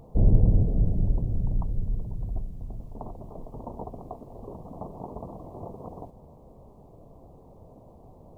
Knall19 1zu16
a systematic series: I´ve recorded the pop of a special packaging material several times with different mic settings. Then I decreased the speed of the recordings to 1/2, 1/4, 1/8 and 1/16 reaching astonishing blasting effects. An additional surprising result was the sound of the crumpling of the material which sound like a collapsing brickwall in the slower modes and the natural reverb changes from small room to big hall
crack, pop, smacker, snapper, whang